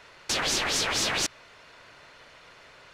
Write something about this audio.
Guerard Karl 2012 13 son2
Synth, Audacity, mono